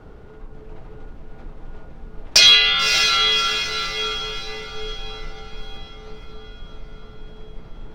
A metal bar on a string.
metallic, percussion, metal-bar, metal, chimes, rotation